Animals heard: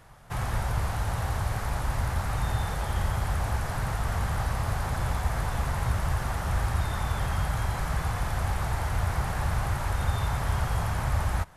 Black-capped Chickadee